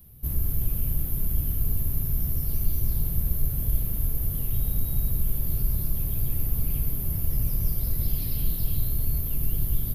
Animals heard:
Chestnut-sided Warbler, Eastern Wood pewee, Mourning Warbler, Ovenbird, Red-eyed Vireo, Scarlet Tanager, White-throated Sparrow